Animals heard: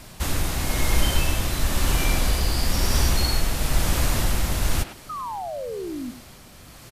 Black-throated Green Warbler, Hermit Thrush